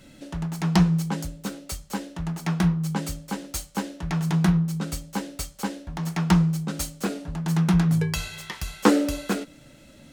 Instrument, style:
drum kit, latin